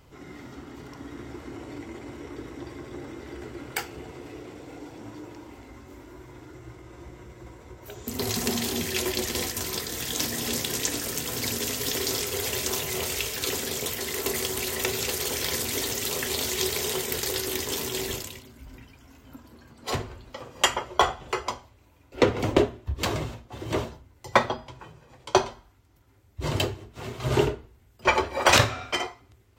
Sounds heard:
cutlery dishes, light switch, running water, wardrobe drawer open close